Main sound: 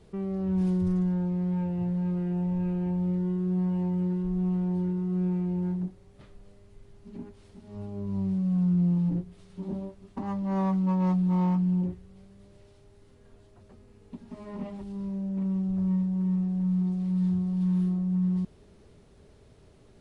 jackhammer